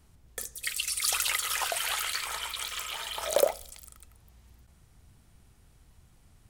Pouring Water Into Metal Pot or Kettle
Clean recording of water being poured into a metal pot, meant to emulate the sound of water being poured into a kettle/teapot. Would work for pouring any liquid into almost any metal container (metal containers give off a subtle "twang" that isn't generally produced when pouring into other material containers such as glass, ceramic, plastic, wood, etc).
No processing of any kind applied.